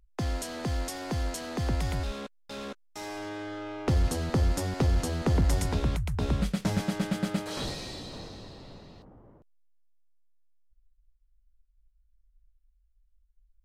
"4 JaTuRuS"
indie rock band in cartoons 3D animation #Blender3D
modeling and video editor from Blender.
music sound from LMMS.
Blender, indies, LMMS